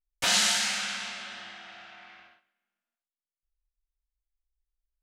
crash - china cymbal 1
Istanbul 18" Agop Signature China Cymbal (AGCH18-1012815P),
Audix Fusion F15 Cymbal Condenser Mic